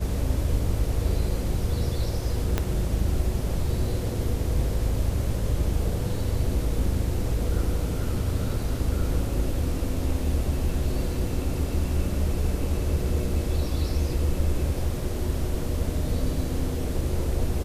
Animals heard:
American Crow, Hermit Thrush, Magnolia Warbler, Northern Flicker